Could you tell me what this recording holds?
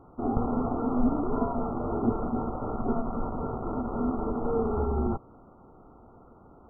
recreating a radio reception sound with alien female voices modulations
exomusicology
"Though musicology is defined as "the historical and scientific study of music," the term is typically applied only to the study of music from the European classical tradition. "Ethnomusicology" is used to describe the study of nonwestern musical traditions and to the comparative study of different musical cultures. The more general term exomusicology (from the greek prefix exo, meaning 'external to' or 'outside of') is more appropriate to the study of nonhuman musical traditions, much as exobiology refers to the study of non-Earth life forms, and exolinguistics to the study of alien languages"
(Sethares)
electronic algorithmic sonic objects
alien-female, exomusicology, radio, rdioastronomy, sonic-objetc